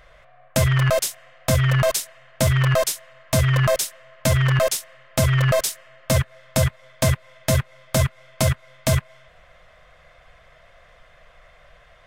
Rumma Beat music
hiphop, download, sfx, loop, music, edm, sound, theme, beat